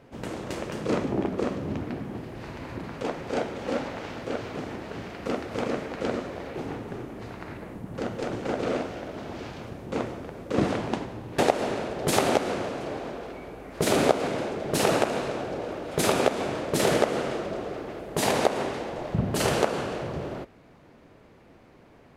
New year eve firework recording 4 channels Zoom H4N Behringer C-2 Microphones edited and post processed in Ardour
explosion, fieldrecording, fireworks, new-year